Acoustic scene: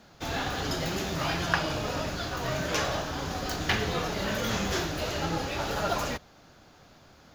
crowded indoor